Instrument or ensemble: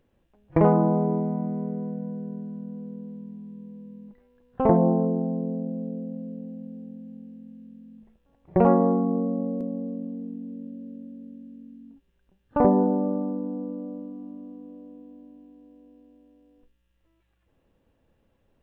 electric guitar